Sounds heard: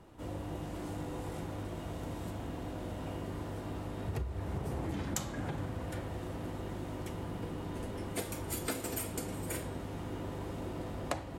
cutlery dishes, microwave, wardrobe drawer open close